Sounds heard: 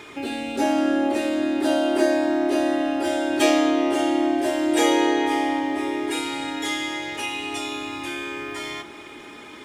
harp, musical instrument, music